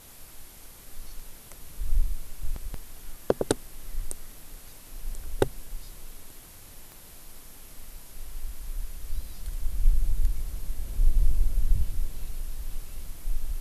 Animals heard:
Hawaii Amakihi